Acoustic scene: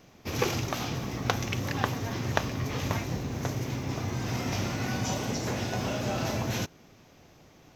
crowded indoor